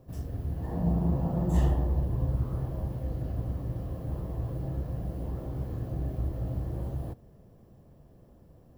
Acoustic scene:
elevator